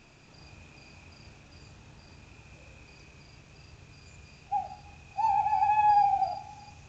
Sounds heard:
bird, wild animals, animal